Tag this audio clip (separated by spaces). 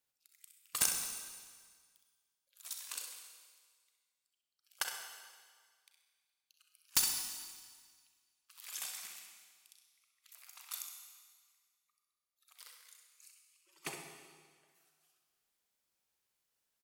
clicks foley mono plastic taps